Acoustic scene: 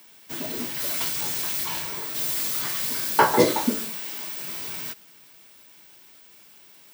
restroom